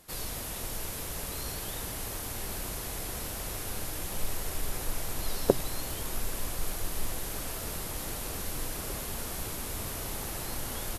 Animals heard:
Hawaii Amakihi